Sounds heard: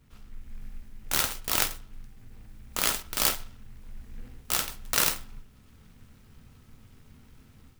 frog, wild animals, animal